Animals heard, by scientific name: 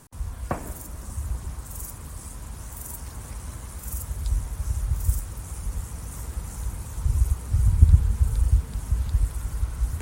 Euchorthippus declivus